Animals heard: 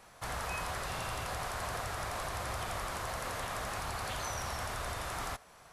Red-winged Blackbird